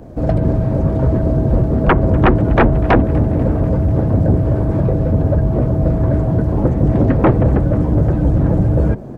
SE MACHINES MILL's mechanism 08
One of the machines in watermill.
rec equipment - MKH 416, Tascam DR-680
industrial, machine